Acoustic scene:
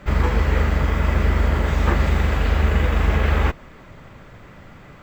residential area